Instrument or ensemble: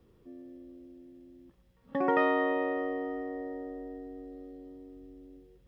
electric guitar